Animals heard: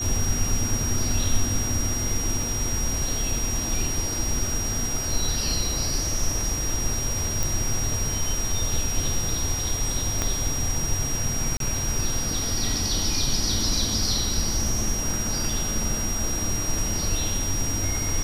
Black-throated Blue Warbler, Hermit Thrush, Ovenbird, Red-eyed Vireo